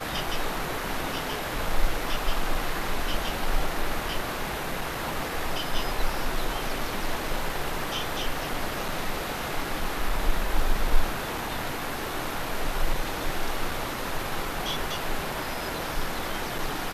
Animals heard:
American Pipit, White-crowned Sparrow